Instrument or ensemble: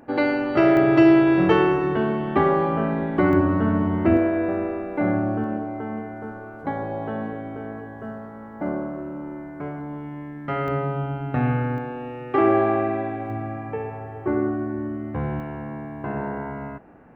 solo piano